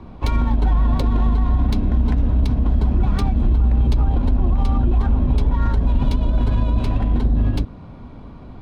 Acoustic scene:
car